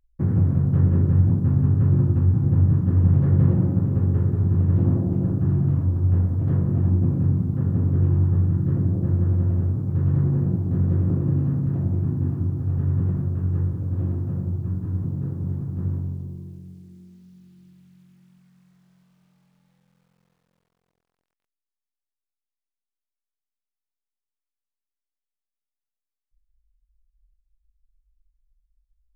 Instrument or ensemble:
timpani